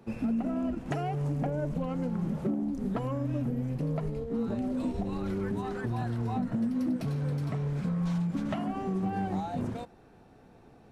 Downtown walk during bluesfest
There is a street musician downtown in the Chicago area during blues fest. You can hear the background of automobiles in the background. Also, there is a guy selling 'ice cold water'. Some wind is heard since I was walking around.